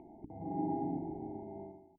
dramatic sound 2
ableton, sfx, Strange-sound